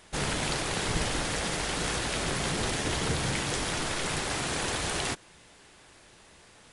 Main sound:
rain